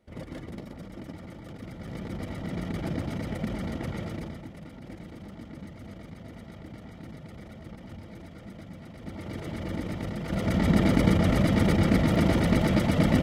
volodya motor 5
The heater in an old Volvo station wagon spins up, runs, and stops. It's very pronounced and, well, broken. Recorded in September 2010 with a Zoom H4. No processing added.
spin, volvo, motor